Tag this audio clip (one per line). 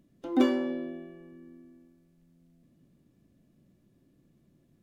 musical-instruments
violin